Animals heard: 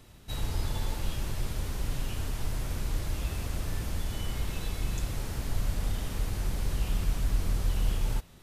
Hairy Woodpecker, Hermit Thrush, Red-eyed Vireo